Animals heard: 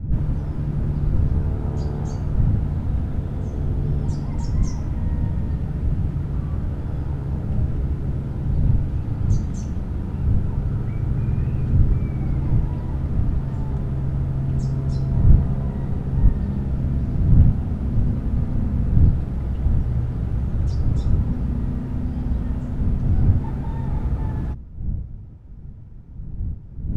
Rufous-capped Warbler